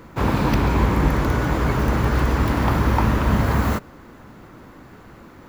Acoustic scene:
street